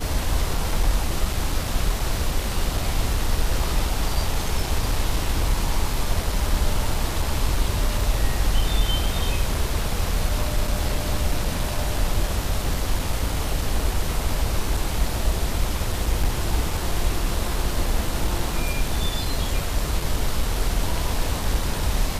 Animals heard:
Hermit Thrush